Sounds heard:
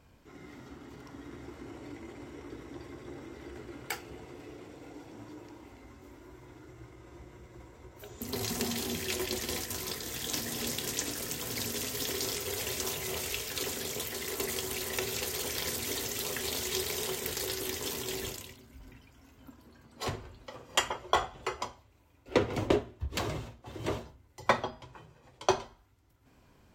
cutlery dishes, light switch, running water, wardrobe drawer open close